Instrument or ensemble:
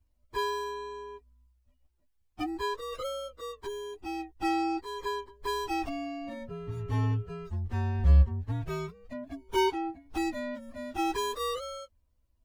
acoustic guitar